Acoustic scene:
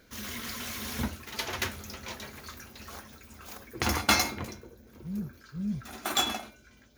kitchen